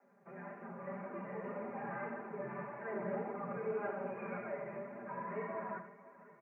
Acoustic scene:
cafe